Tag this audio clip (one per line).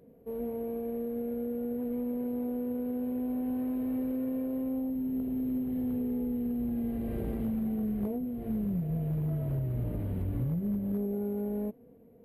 car
drive
driving
engine
gears
motor
race
race-car
racing
shifting